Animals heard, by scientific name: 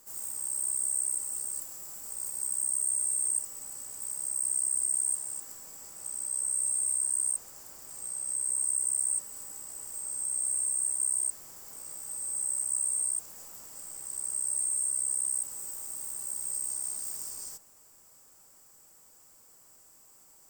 Pteronemobius heydenii